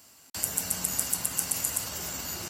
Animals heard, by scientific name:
Microcentrum rhombifolium